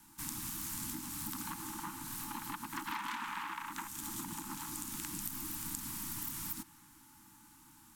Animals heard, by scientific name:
Baetica ustulata